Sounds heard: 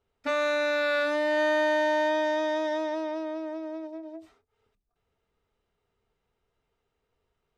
wind instrument and woodwind instrument, musical instrument, music